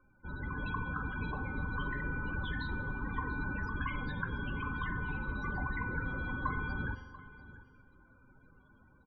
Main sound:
pump